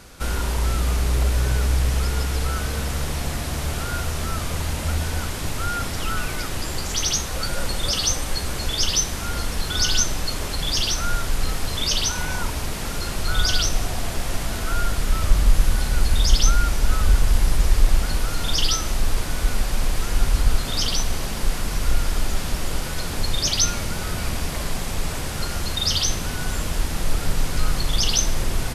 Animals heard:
Cabanis's Wren, Laughing Falcon